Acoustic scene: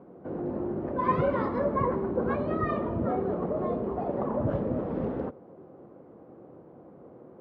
residential area